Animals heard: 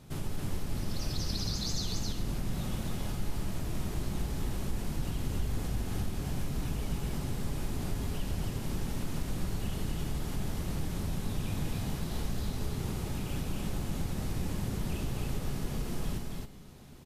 Chestnut-sided Warbler, Red-eyed Vireo